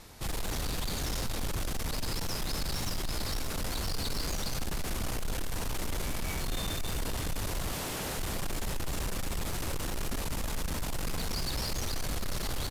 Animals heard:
Canada Warbler, Common Yellowthroat, Golden-crowned Kinglet, Hermit Thrush, Magnolia Warbler